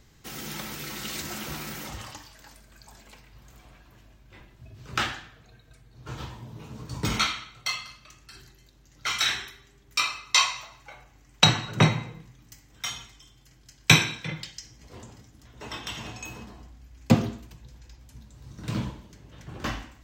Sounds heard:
cutlery dishes, running water